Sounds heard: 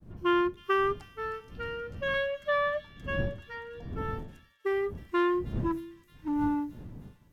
wind instrument and woodwind instrument, musical instrument, music